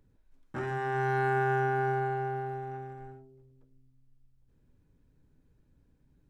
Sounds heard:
bowed string instrument, musical instrument, music